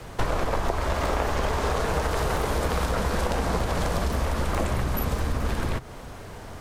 truck pickup pull up long and stop on gravel
truck, up